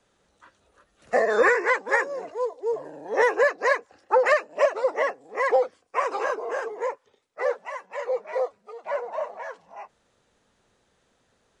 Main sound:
dog bark